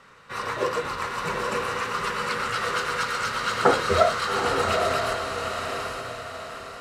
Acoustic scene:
restroom